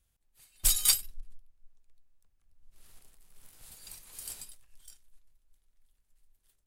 Glass in Plastic Bag
A broken 'Coor's Light' pint glass in a plastic bag dropped onto a bed.
Simple.
bag, broken, dop, glass, plastic, smash